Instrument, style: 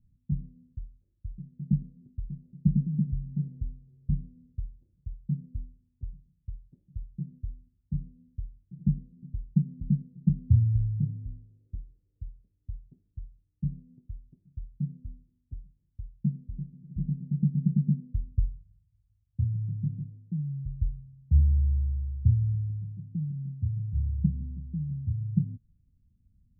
drum kit, reggae